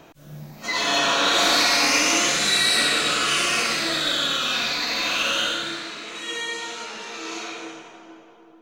Rusty Spring
Heavily processed VST synth sounds using various phasers, reverbs and filters.